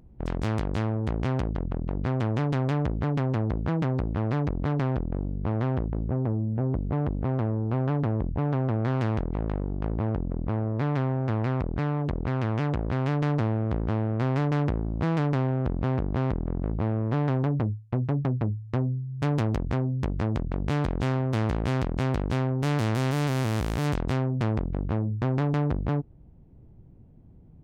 92.5 Am bass seq gen
A semi-generative synth bassline in A minor with an evolving filter envelope.
music, electronic, moog, generative, groovy, fitered, analog, synth, bass